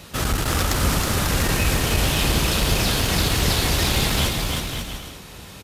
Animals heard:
American Crow, Ovenbird